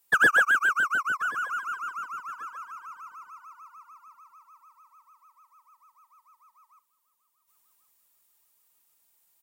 Simple FX sounds created with an oscillator modulated by an envelope and an LFO that can go up to audio rates.
LFO starts almost at audio rates. The sound was low-pass filtered to remove some of the aliasing harsh artifacts.
Created in Reason in March 2014
aliasing, audio-rate, digital, FM, frequency-modulation, FX, LFO, low-pass, oscillator, Reason